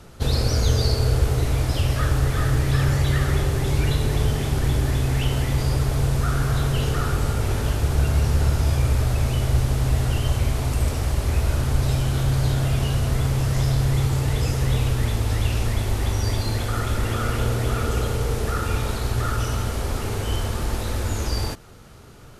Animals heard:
American Crow, Common Yellowthroat, Gray Catbird, Red-eyed Vireo